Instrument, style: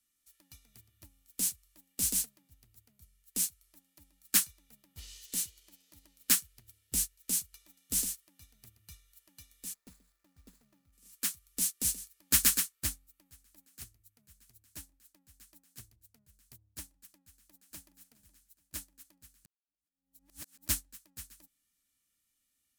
drum kit, latin